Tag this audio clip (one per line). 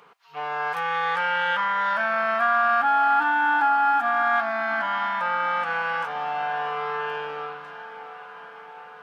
scale
good-sounds
neumann-U87